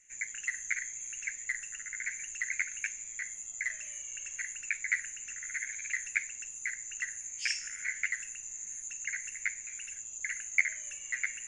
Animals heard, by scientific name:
Dendropsophus minutus, Leptodactylus podicipinus, Physalaemus albonotatus, Pithecopus azureus